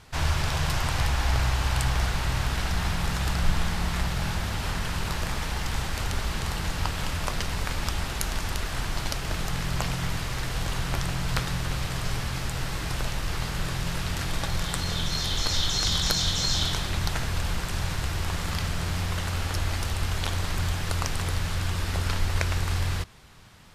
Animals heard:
Ovenbird